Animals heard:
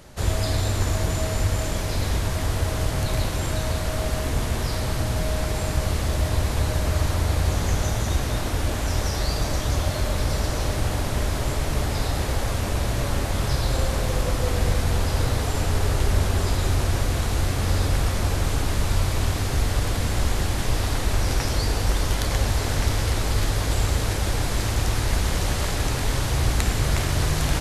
American Goldfinch, Cedar Waxwing